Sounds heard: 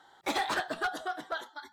cough, respiratory sounds